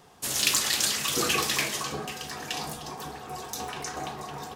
turning off shower
class, intermediate, sound